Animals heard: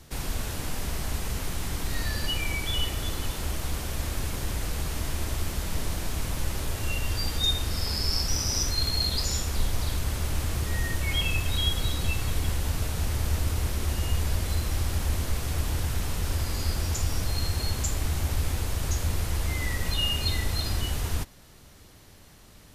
Black-throated Green Warbler, Hermit Thrush, Ovenbird